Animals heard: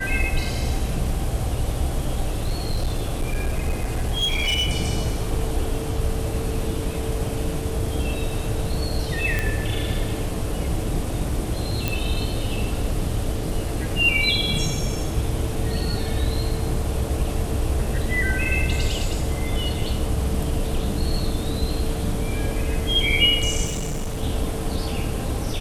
Eastern Wood-Pewee, Red-eyed Vireo, Wood Thrush